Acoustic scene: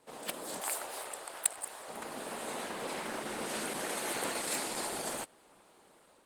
residential area